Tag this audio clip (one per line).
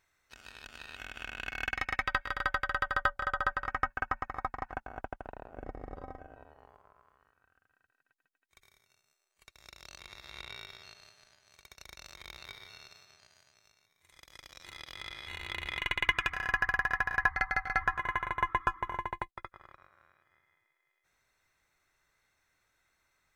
weird
Space
Alien
design
digital
fx
Futuristic-Machines
sound
sfx
UFO
Mechanical
Stone
sci-fi
soundeffect
abstract
sound-design
lo-fi
electric
effect
peb
Electronic
Noise
sounddesign
Futuristic
Spacecraft
strange
loop
future
freaky